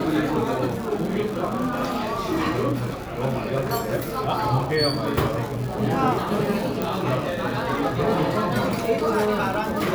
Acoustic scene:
restaurant